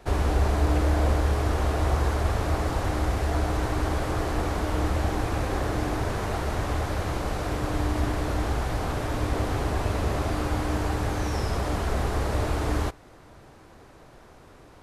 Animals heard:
Red-winged Blackbird